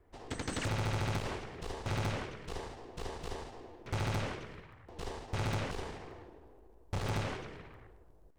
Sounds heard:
gunshot and gunfire, explosion